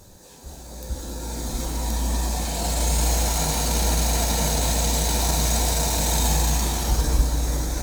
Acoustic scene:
kitchen